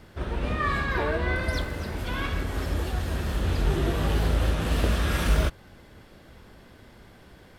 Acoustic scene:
residential area